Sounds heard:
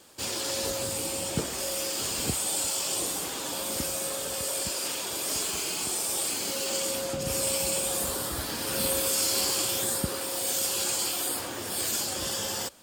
vacuum cleaner